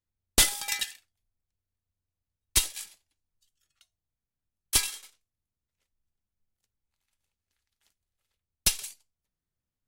breaking glass (multi)
Recorded with H4 in garage. Plate glass broken with hammer
break, crash, glass